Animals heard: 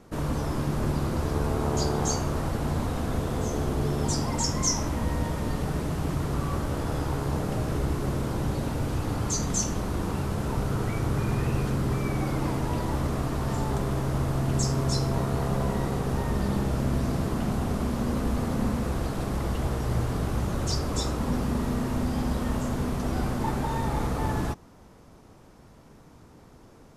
Rufous-capped Warbler